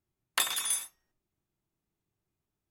Spoon clattering (2)
A metal spoon being dropped onto my desk. Recorded from about 30cm away. It clatters and vibrates for a bit.
clatter, spoon, silverware, hit, fall